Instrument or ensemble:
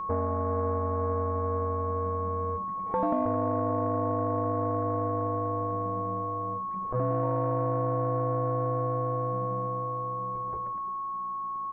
electric guitar